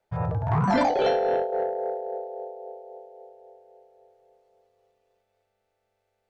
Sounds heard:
keyboard (musical), musical instrument, music